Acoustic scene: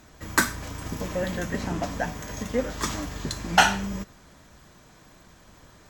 restaurant